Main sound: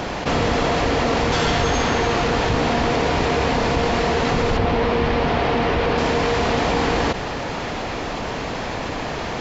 fan